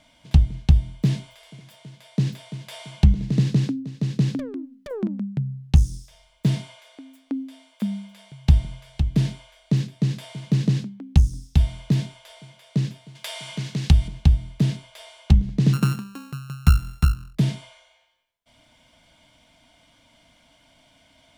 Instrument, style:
drum kit, rock